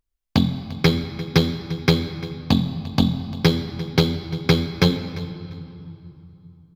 Live Edge Bassynth 01
dark electro bass synth
bass, electro, synth